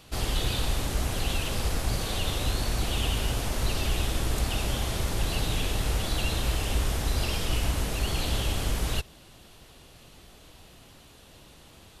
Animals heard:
Red-eyed Vireo